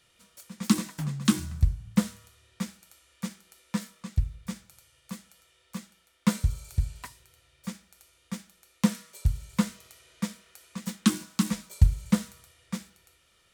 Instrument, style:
drum kit, rock